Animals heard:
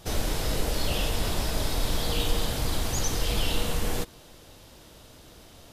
Black-capped Chickadee, Black-throated Blue Warbler, Red-eyed Vireo